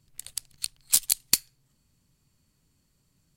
A locking carabiner clipping.